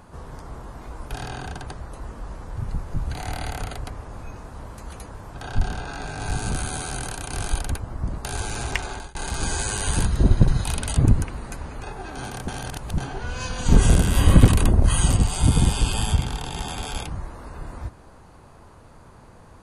thuja squeaking in wind3
thujas squeaking in the wind and rubbing against a wooden fence not-processed. recorded with a simple Olympus recorder
tree, thuja, squeak, wind